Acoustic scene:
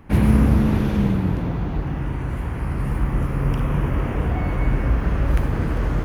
residential area